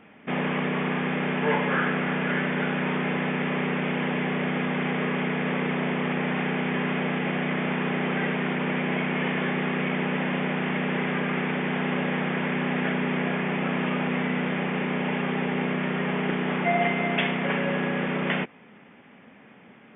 Path train from New Jersey to New York recorded on an iPhone. Sometimes you just want a crappity sound like this.